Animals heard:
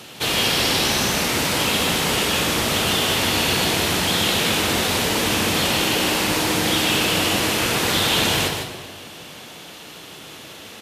Black-throated Blue Warbler, Red-eyed Vireo